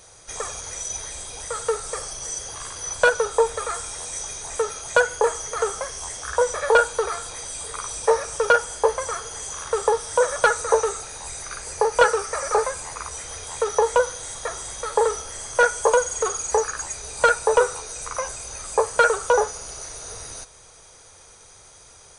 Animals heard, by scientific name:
Boana faber, Phyllomedusa distincta